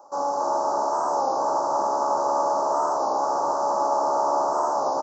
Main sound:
fan